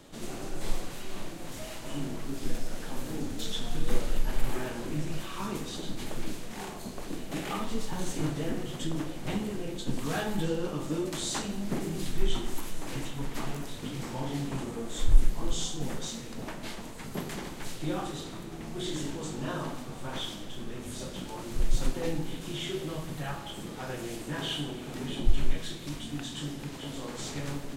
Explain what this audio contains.
Walking around and out of busy exhibition in Tate Britain
Footsteps, Art, Gallery, Museum, Ambience